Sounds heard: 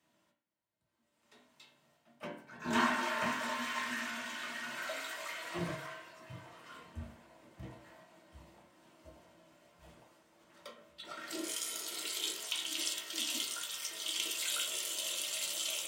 footsteps, running water, toilet flushing